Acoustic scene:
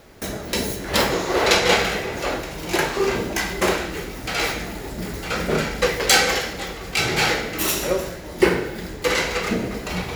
restaurant